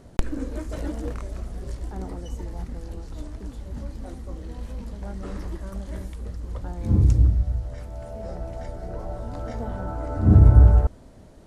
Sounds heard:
crowd, human group actions